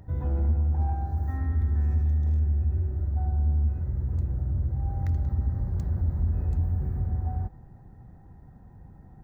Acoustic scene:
car